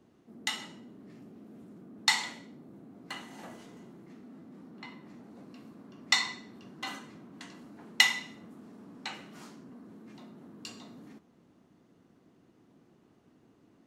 FX - manipular objetos de cocina 4
food, kitchen